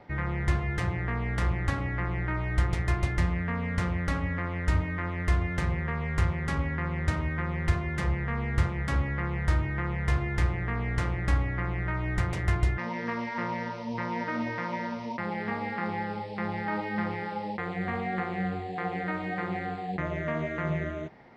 Calm & relaxing music #2
You can use this loop for any of your needs. Enjoy. Created in JummBox/BeepBox.
melody, calm, background, soundtrack, soothing, relaxing, peace, ost, atmosphere, peaceful, game, music, theme, slow, loop, sample